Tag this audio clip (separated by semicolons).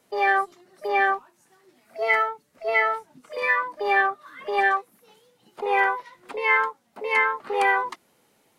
s-toy; cat; Chromatic; child